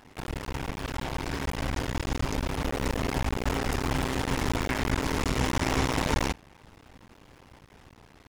Sound of a tractor passing. Sound recorded with a ZOOM H4N Pro and a Rycote Mini Wind Screen.
Son de passage d’un tracteur. Son enregistré avec un ZOOM H4N Pro et une bonnette Rycote Mini Wind Screen.
machinery, agriculture, switzerland